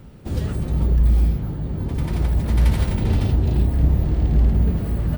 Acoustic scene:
bus